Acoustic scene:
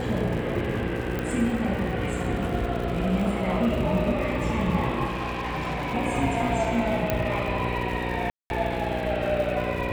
subway station